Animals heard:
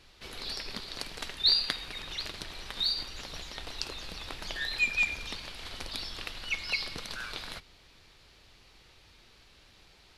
Iiwi